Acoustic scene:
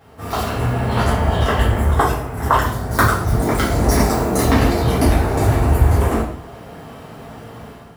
residential area